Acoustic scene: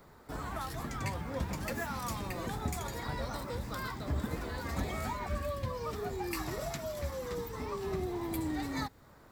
park